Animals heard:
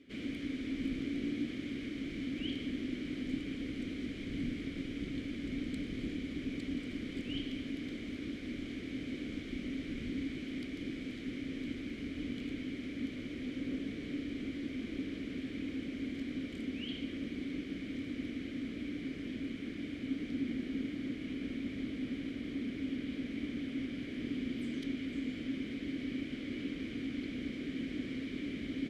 Great Crested Flycatcher